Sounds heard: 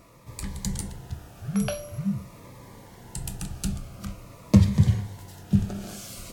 keyboard typing, phone ringing